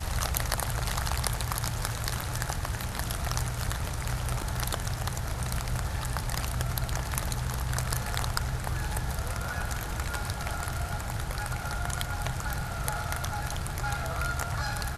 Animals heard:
Canada Goose